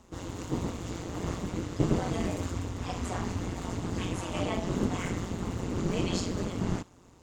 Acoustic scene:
subway